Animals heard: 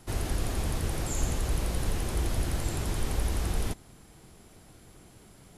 unidentified bird